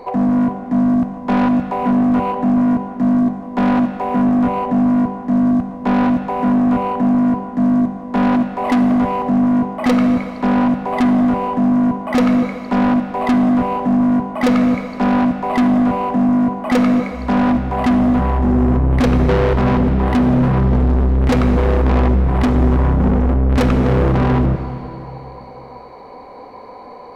Short tune I made while messing around with music for podcasting. All made in ProTools.